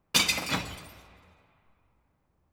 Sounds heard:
shatter, crushing, glass